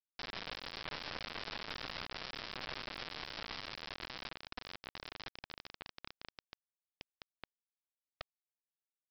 Day Fountain Stopping
Field recording of a water fountain stopping during the day.
day, field-recording, fountain, stopping, water